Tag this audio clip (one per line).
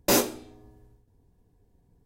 avedis
drum
heavy
hihat
kit
metal
zildjian